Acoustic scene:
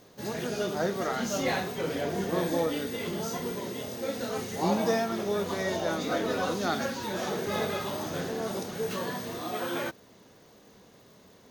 crowded indoor